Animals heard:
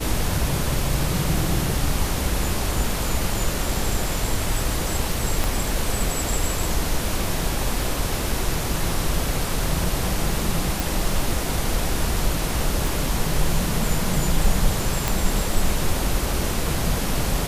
Golden-crowned Kinglet